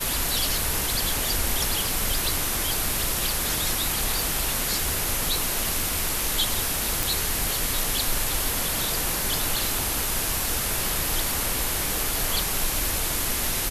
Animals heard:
Hawaii Amakihi, House Finch